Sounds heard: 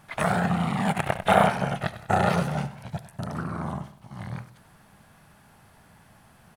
growling, dog, domestic animals and pets, animal